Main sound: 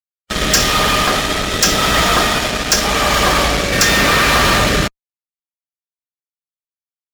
valve